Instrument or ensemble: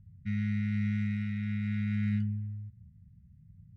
cello